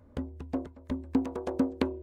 tambour djembe in french, recording for training rhythmic sample base music.
drum, djembe, loop